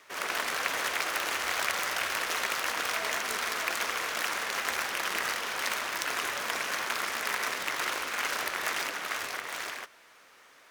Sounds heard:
applause, human group actions